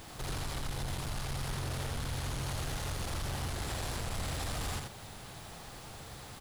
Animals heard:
unidentified bird